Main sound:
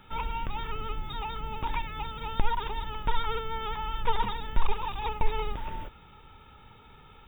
mosquito